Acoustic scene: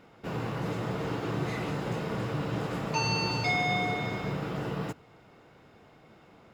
elevator